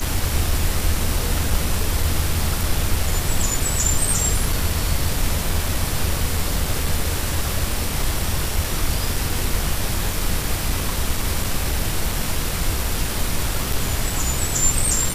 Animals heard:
Black-throated Green Warbler, Blackburnian Warbler